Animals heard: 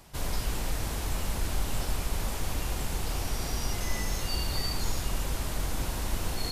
Black-throated Green Warbler, Hermit Thrush